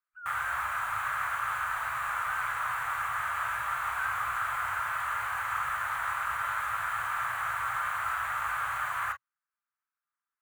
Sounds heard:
bird, wild animals, animal